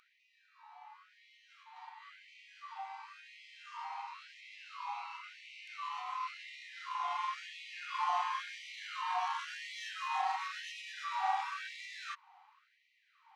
I used DAW Renoise to edit basic shepard tone and made this real. I hope You like it
analog, bass, distortion, electronic, hallucinogenic, infinite, oscillator, pitch, renoise, shepard, synth, ton, tone, up, wave